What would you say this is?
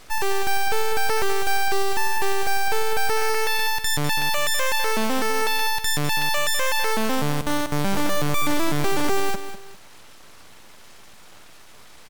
More than Half Pattern 1
glitch, drumloops, nanoloop, videogame, chiptunes, cheap, gameboy, 8bit